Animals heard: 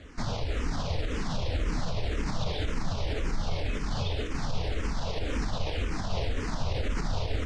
Red-eyed Vireo